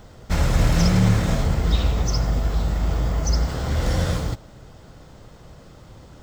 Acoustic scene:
residential area